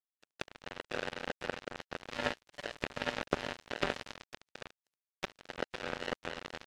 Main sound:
slide rail